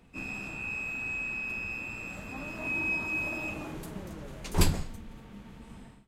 INT-zaviranidveri
Noise of trams in the city.